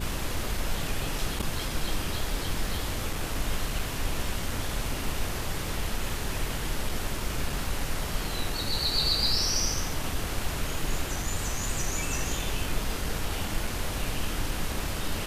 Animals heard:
Black-and-white Warbler, Black-throated Blue Warbler, Ovenbird, Red-eyed Vireo, Swainson's Thrush